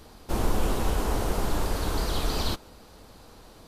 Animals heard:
Ovenbird